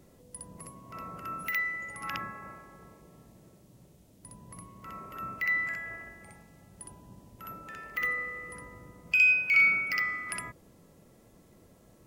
music coming from a baby toy, can be used for creepy or noncreepy purposes.
babies, baby, bell, box, children, childrens, creepy, jack, jingle, lullaby, music, music-box, musicbox, scary, toy, tune